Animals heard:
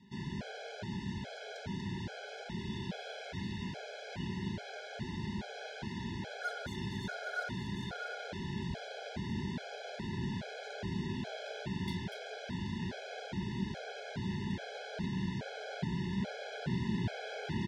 American Crow